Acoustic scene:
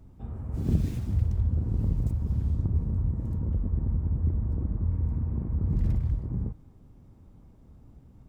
car